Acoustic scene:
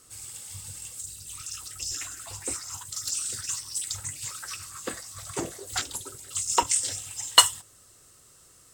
kitchen